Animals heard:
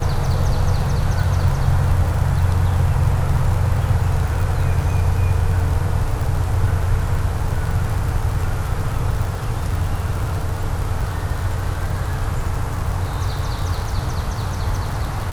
Swamp Sparrow, Tufted Titmouse